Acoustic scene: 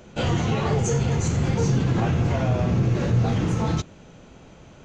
subway